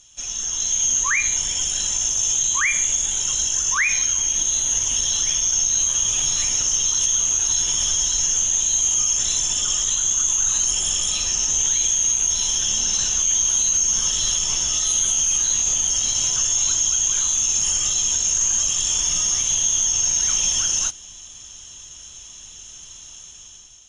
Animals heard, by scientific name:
Leptodactylus fuscus